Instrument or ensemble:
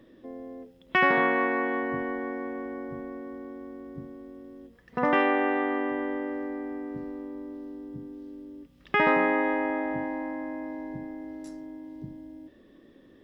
electric guitar